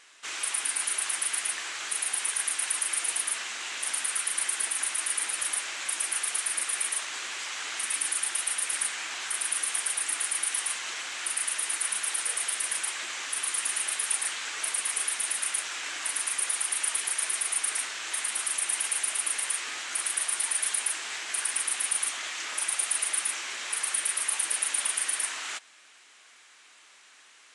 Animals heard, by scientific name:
Tettigonia viridissima